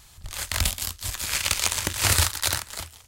Multiple cracks
Some gruesome squelches, heavy impacts and random bits of foley that have been lying around.
gore, violent, blood